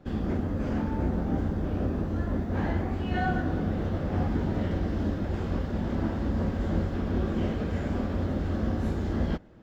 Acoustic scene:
crowded indoor